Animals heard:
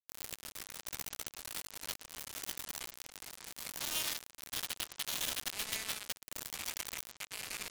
Egyptian Goose